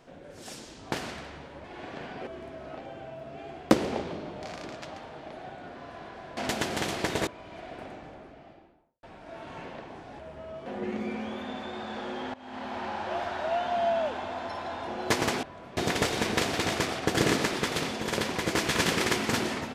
New years eve in the old city of Utrecht, Netherlands. People gathered on the square near the Dom church, counting down and the bells start tolling, cheering and laughter when the new year has begun. After that everyone starts lighting their own fireworks. Captured with Zoom H2, dynamically processed.
bells, utrecht, firework, dom-tower, new-year, people, fireworks